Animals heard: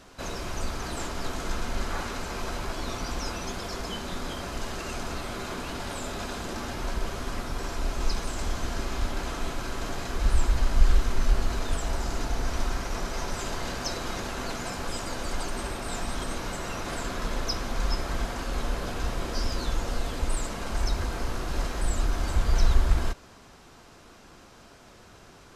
unidentified bird